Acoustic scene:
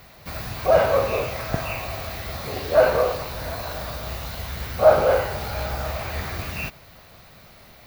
park